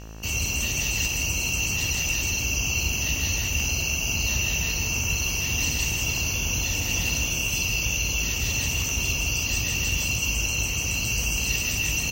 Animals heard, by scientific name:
Microcentrum rhombifolium